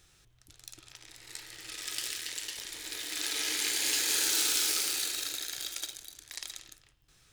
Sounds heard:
rattle (instrument), percussion, musical instrument, music